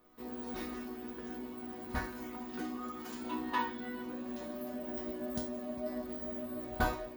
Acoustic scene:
cafe